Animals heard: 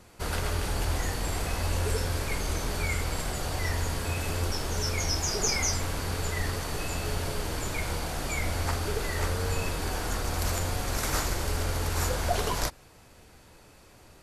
Russet-backed Oropendola, Slate-throated Redstart, Yellow-backed Oriole